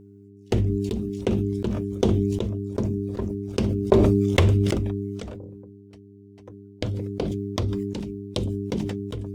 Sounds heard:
run